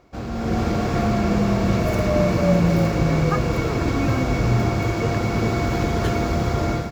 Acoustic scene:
subway